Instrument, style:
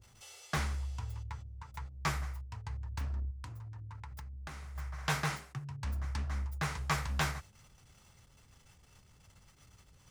drum kit, hiphop